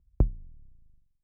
just a kick